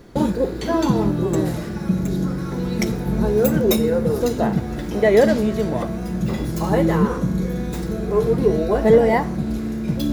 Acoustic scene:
restaurant